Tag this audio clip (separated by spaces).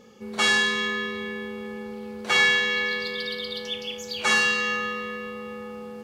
singing birds mountain chirping church-bells